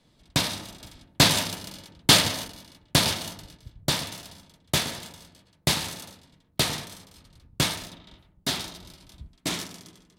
Metallic Rattling Bangs
Friction, Steel, Tools, Hit, Crash, Plastic, Metal, Bang, Tool, Impact, Smash, Boom